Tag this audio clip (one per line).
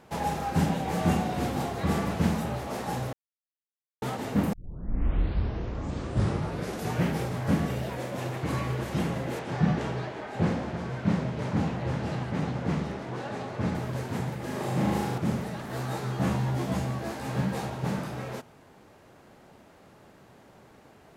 brazylian
city
drum
field-recording
maracatu
marching
megaphone
parade
percussion
rhythm
seville
slogans